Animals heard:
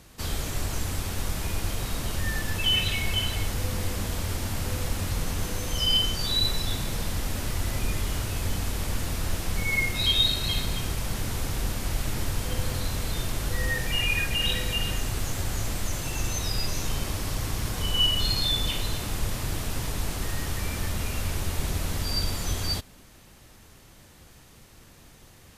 Black-and-white Warbler, Black-throated Green Warbler, Hermit Thrush, Mourning Dove, Ovenbird